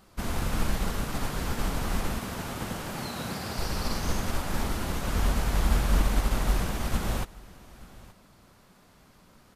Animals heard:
Black-throated Blue Warbler